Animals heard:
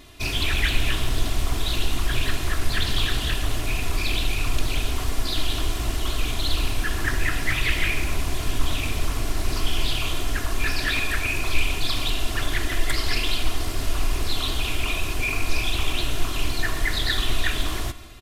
American Robin, Red-eyed Vireo, Tufted Titmouse